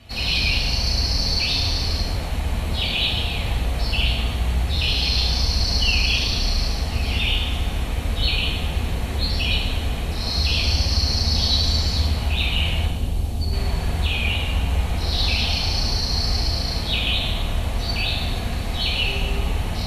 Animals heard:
Chimney Swift, Chipping Sparrow, Red-eyed Vireo